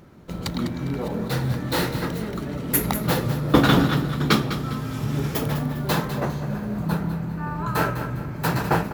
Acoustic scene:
cafe